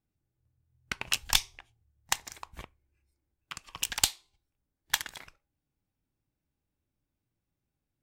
Releasing the magazine of my 9mm Taurus G2c. Recorded indoors using a Blue-Yeti microphone. Cleaned in Audacity.